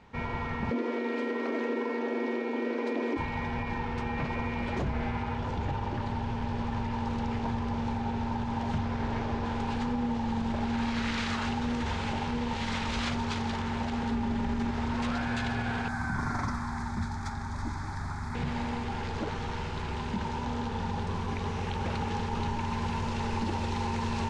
Marine cranes, from a punt, moving at sea (sound recorded from a boat with the engine running).